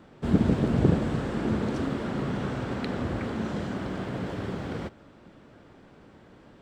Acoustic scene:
street